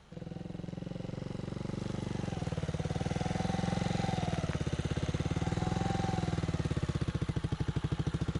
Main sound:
motorcycle